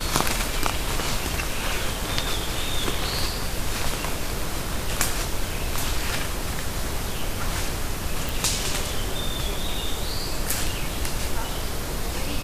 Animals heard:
Black-throated Blue Warbler, Ovenbird, Red-eyed Vireo